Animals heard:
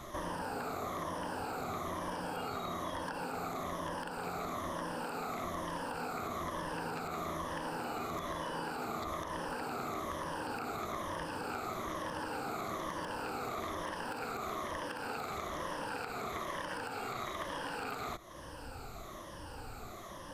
Hermit Thrush